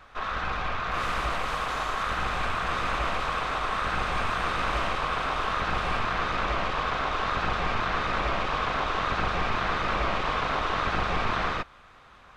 Chasing monster
sounds of something paranormal chasing.